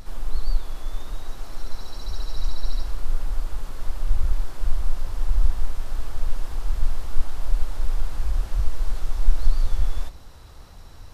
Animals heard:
Eastern Wood pewee, Pine Warbler